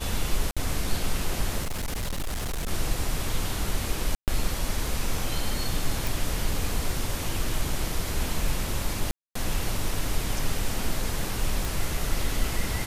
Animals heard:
Black-throated Green Warbler, Hermit Thrush, Red-eyed Vireo, White-breasted Nuthatch